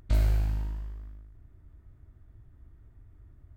02 Eqx Beezlfs G#1
Mapped multisample patch created with synthesizer Equinox.
multi, sample, synth